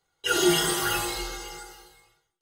A spell sound to be used in fantasy games. Useful for buffing up a character, or casting a protection spell.
spell, magic, videogames, effect, gamedev, indiegamedev, sfx, wizard, epic, rpg, game-sound, video-game, gamedeveloping, fantasy, indiedev, game, fairy, gaming, witch, magical, magician